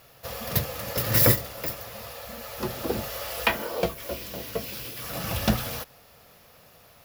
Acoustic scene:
kitchen